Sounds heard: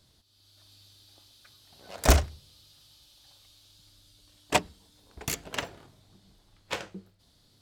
slam, train, rail transport, vehicle, door, domestic sounds and home sounds